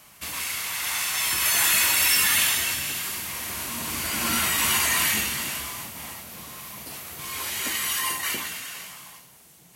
Created by Kimathi Moore for use in the Make Noise Morphagene.
“The sounds I've tried sound very good for the Morphagene i hope, and are very personal to me. That was bound to happen, they're now like new creatures to me, listening to them over and over again has made them very endearing to me. I also added my frame drums which I thought would be a good addition, sound tools, heater, Julie Gillum's woodstove, and a small minimalist piano composition.. In addition to the roster 2 of them are from Liz Lang, whom I wanted to include here as she was my sound/composition mentor.”